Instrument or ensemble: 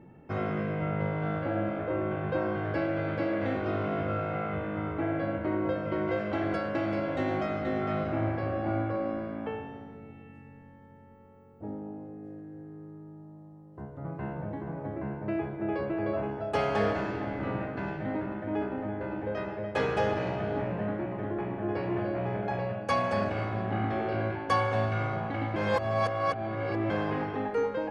solo piano